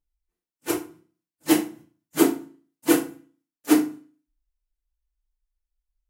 A couple of bamboo swings recorded with AT2020 through an Audient iD4 interface.